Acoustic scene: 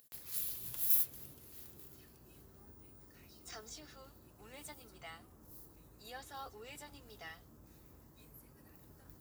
car